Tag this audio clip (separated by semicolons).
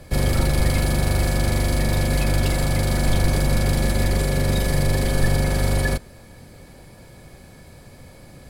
fridge; cold; refrigerator; old